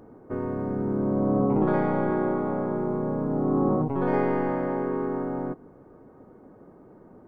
Piandolin chord progression - DETUNED ORIGINAL
Mandolin + reversed Piano Chord Progression Loop
D69-E9sus4-Bminor11-Bminor11 played twice @120bpm detuned to 100bpm
100bpm, chord-progression, chords, Loop, Mandolin, music, Piano, Sample